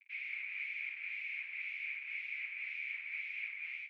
Sounds like something constantly sweeping back and forth.
Created using Chiptone by clicking the randomize button.